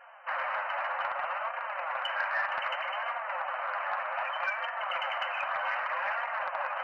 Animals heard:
Apapane, Iiwi